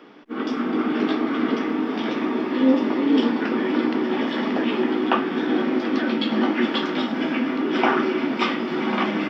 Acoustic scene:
park